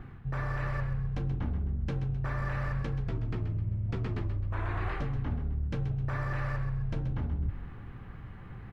This is part of the Electro Experimental. One for the Boominator. This was created from scratch by myself using openMPT software and a big thanks to their team.
- recorded and developed August 2016. I hope you enjoy.
ambient, bass, beat, Bling-Thing, blippy, bounce, club, dance, drum, drum-bass, dub, dub-step, effect, electro, electronic, experimental, game, game-tune, gaming, glitch-hop, hypo, intro, loop, loopmusic, rave, synth, techno, trance, waawaa